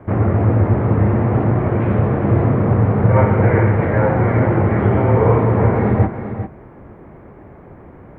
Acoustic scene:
subway station